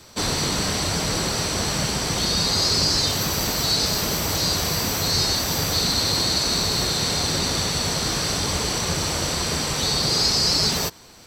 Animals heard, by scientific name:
Hyalessa maculaticollis